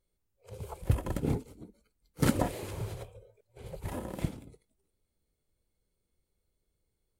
Sliding, opening, and generally rustling a medium sized cardboard box. Recorded from within. Recorded on a Tascam DR-40 for my own use but hopefully someone else finds it useful as well!